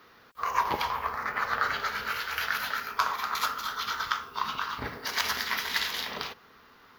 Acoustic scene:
restroom